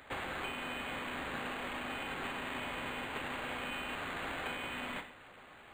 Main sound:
slide rail